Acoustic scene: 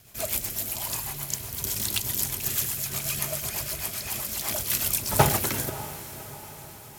kitchen